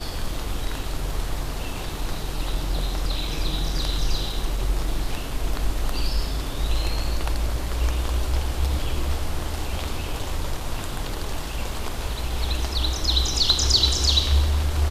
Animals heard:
Eastern Wood pewee, Ovenbird, Red-eyed Vireo